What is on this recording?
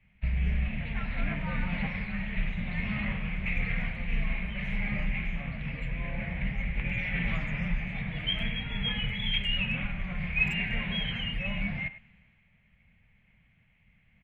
ambient noises in the traditional (and now extinct) Sunday flea market of pets named 'La Alfalfa'. Low fidelity / Ambiente en el mercado callejero de animales llamado La Alfalfa, que se celebraba los domingos en Sevilla. Baja fidelidad